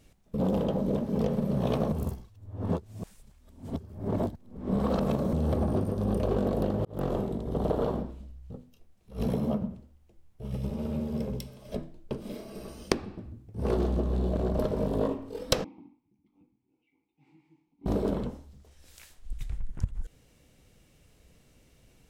table scrape
scraping and banging tables.... the thing we do.... Recorded indoor with a zoom H4 and a sennheizer long gun microphone.
scrape, table